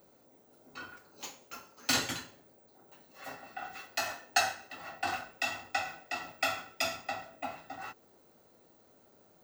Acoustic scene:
kitchen